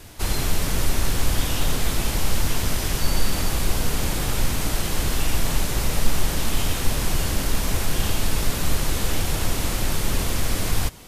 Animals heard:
Black-throated Green Warbler, Red-eyed Vireo